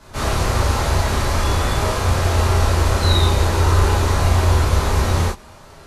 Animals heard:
Black-capped Chickadee, Red-winged Blackbird